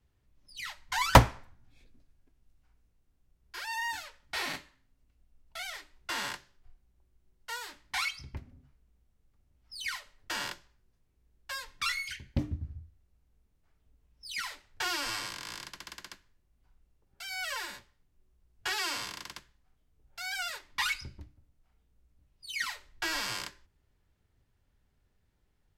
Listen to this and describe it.
cupboard door wood open close creak fast and slow many
close, slow, creak, cupboard, door, wood, open, fast